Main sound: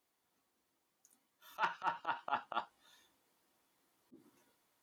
laughter